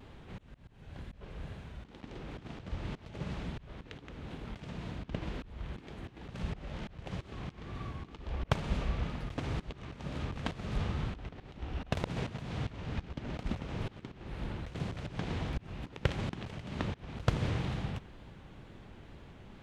fireworks climax middle Montreal, Canada
Canada, climax, fireworks, Montreal